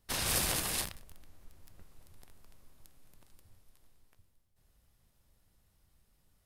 Striking Match
Striking a match.
flame, match, strike, striking